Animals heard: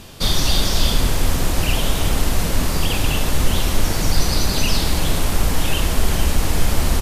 Chestnut-sided Warbler, Ovenbird, Red-eyed Vireo